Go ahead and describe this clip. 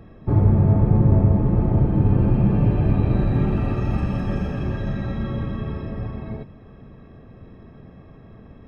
A spacey soundscape I did in MetaSynth.